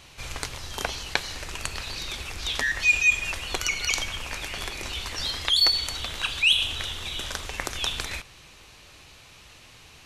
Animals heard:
Iiwi